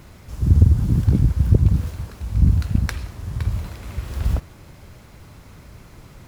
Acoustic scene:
residential area